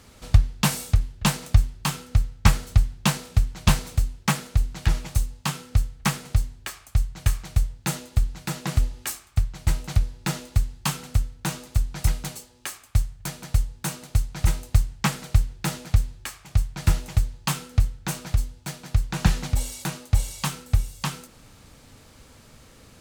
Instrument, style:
drum kit, rock